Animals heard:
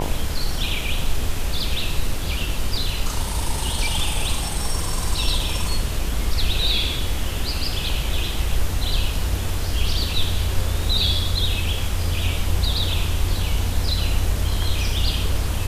Black-throated Green Warbler, Blue-headed Vireo, Eastern Wood pewee, Red Squirrel, Red-eyed Vireo